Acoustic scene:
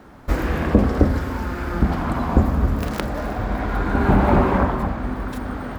street